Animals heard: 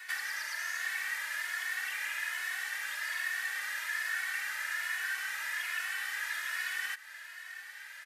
Black-throated Blue Warbler, Red-breasted Nuthatch, Red-eyed Vireo